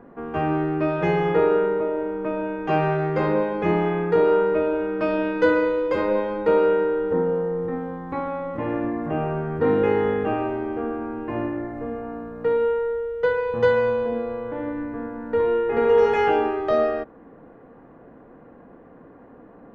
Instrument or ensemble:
solo piano